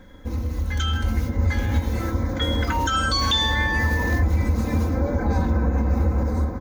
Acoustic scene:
car